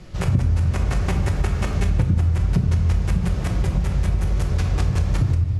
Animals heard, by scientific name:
Kikihia muta